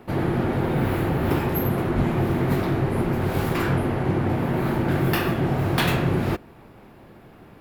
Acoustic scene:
elevator